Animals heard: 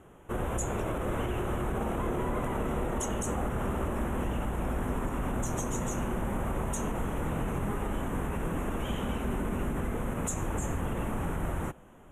Rufous-capped Warbler